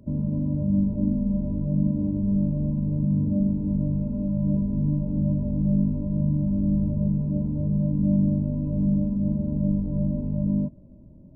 alien sky
A long dark dynamic ambient soundscape. This simple track is suitable for using as an ambient soundtrack to a video or a game.
waiting, ambient, free, soundtrack, catastrophy, soundscape, ambience, long, slow, wind, theme, dynamic, creepy, alien, broken, drone, sad, scary, dark, sky, wait, atmosphere, atmospheric, music